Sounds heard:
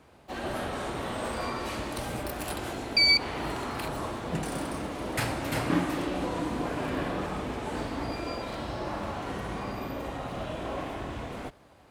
alarm